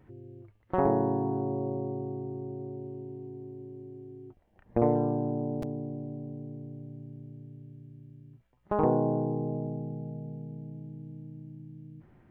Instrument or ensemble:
electric guitar